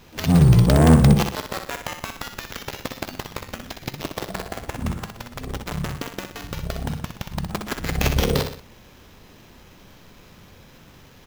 Jabba di Hut speaks on oper premiere
Broadcasting from Jabba di Hut's planet. Radio techies work hard to clean from hostile disturbing signals. Finally they could sort out Jabba's voice and instruments in the background.
Intergalaxy, Starwars, Jabba, Galaxy, broadcasting, Hut, di, Space